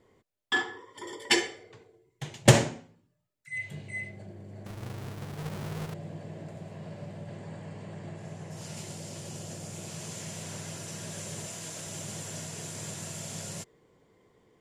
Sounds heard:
cutlery dishes, microwave, running water